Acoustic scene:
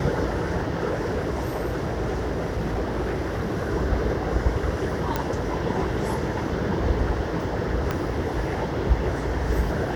subway